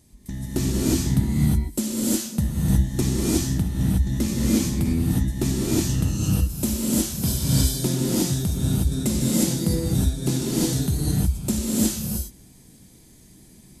recorded from my yamaha psr... i was bored and, this is the result... for some reason it reminded me of super nintendo... lol
video-game, sounds, groove, i-was-bored, game, sound, boredom, slap-bass